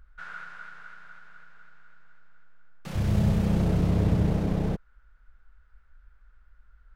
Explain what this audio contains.
An intense spacy/ambient sound. Made with Ableton